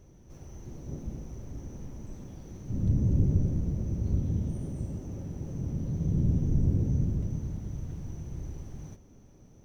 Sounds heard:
thunder, thunderstorm